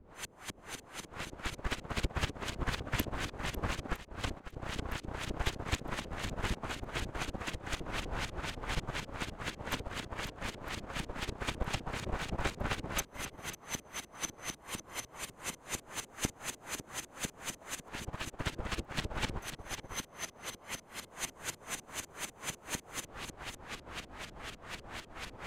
Ratón inalámbrico
field-recording, electromagnetic